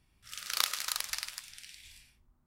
Pulling open the blinds, recorded with a Zoom H4.